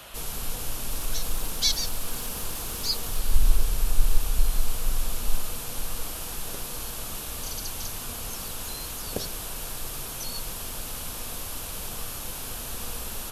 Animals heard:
Hawaii Amakihi, Warbling White-eye